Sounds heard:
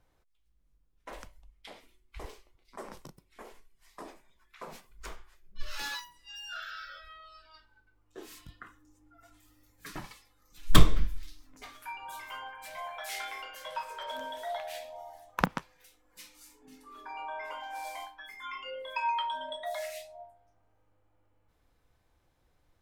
door open close, footsteps, phone ringing